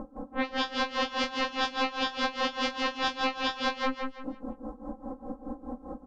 Warm Horn C4
An analog synth horn with a warm, friendly feel to it. This is the note C in the 4th octave. (Created with AudioSauna.)
brass, horn, synth, warm